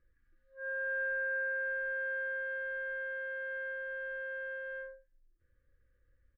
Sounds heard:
wind instrument and woodwind instrument, musical instrument, music